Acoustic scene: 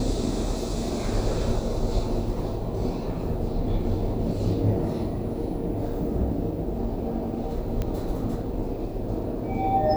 elevator